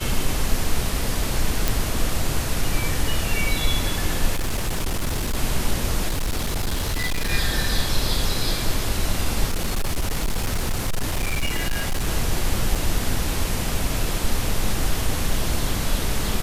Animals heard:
Ovenbird, Wood Thrush